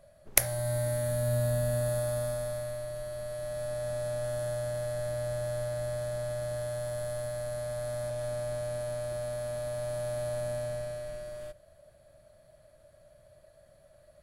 Hair Clippers 2
Hair Clippers Buzzers Trimmers in a Barbershop
Close, barbershop, Clippers, Hair, a, Range